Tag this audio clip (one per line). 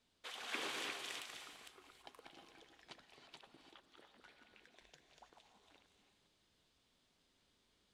Waves
water
Field-recording
Nature
Rock